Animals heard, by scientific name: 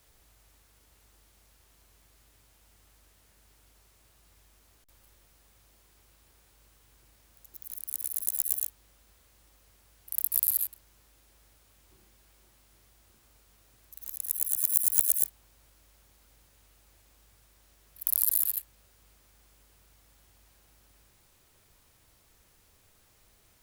Pseudochorthippus parallelus